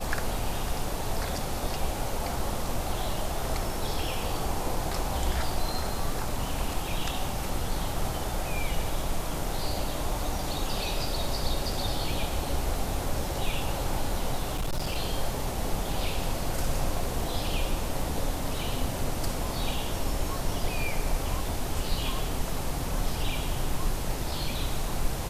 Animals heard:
Black-throated Green Warbler, Broad-winged Hawk, Great Crested Flycatcher, Ovenbird, Red-eyed Vireo